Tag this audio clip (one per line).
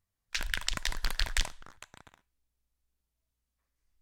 shake
spray
can
paint